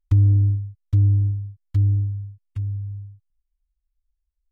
hi tom
sound created from a virtual 808 with lots of filters and compression